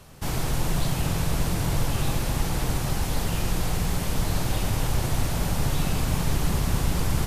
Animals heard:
Red-eyed Vireo